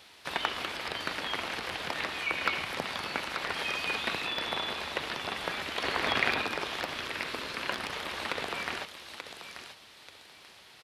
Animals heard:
Iiwi